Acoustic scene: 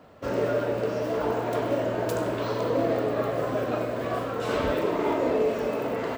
subway station